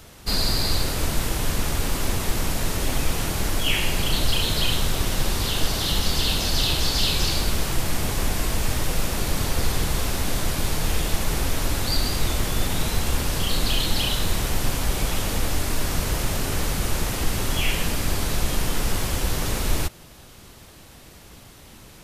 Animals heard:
Eastern Wood pewee, Mourning Warbler, Ovenbird, Pine Warbler, Veery